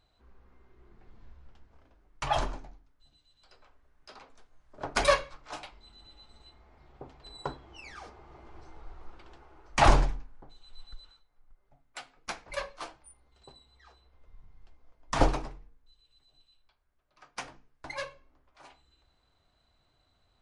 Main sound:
alarm